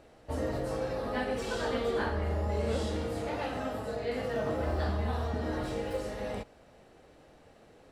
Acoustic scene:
cafe